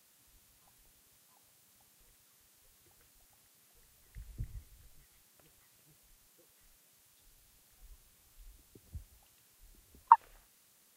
Mating season in this pond full of frogs. Hydrophones were about 30cm deep into the water, near the shore. In the last two minutes you can notice birds in the background. Croaking and squeaking. Some gain and cleanup was made in iZotope RX.
Stereo recording made with JrF d-series hydrophones into a Tascam DR-100mkiii thru Hosa MIT-129 Hi-Z adapters.